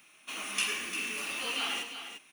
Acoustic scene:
crowded indoor